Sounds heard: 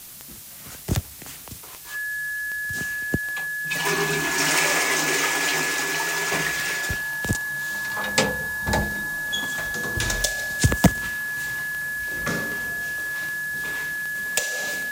door open close, footsteps, light switch, toilet flushing